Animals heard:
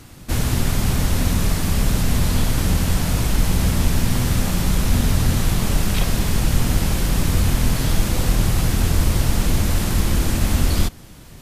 Yellow-bellied Flycatcher